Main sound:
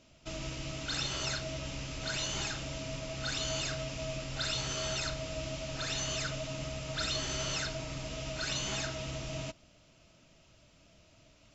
slide rail